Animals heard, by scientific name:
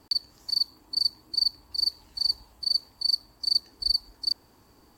Gryllus campestris